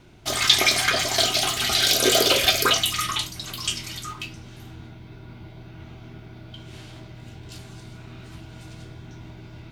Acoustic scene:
restroom